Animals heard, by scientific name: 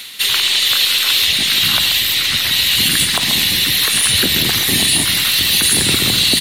Aleeta curvicosta